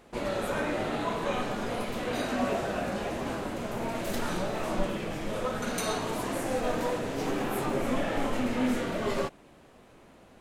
Coffeehouse Ambience: Crowded cafe, people talking, dishes and cutlery clanging, cash register opening, kitchen sounds.